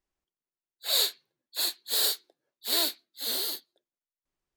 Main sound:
sniff